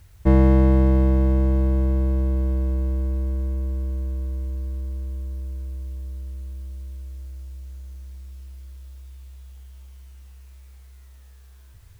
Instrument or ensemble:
fm piano